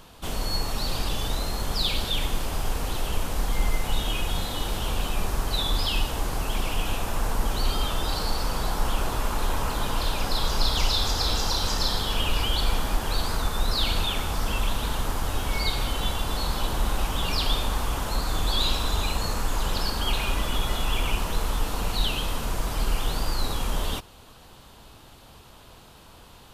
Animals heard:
Black-and-white Warbler, Blue-headed Vireo, Eastern Wood pewee, Hermit Thrush, Ovenbird, Red-eyed Vireo